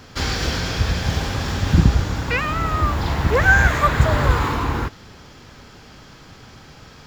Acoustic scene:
street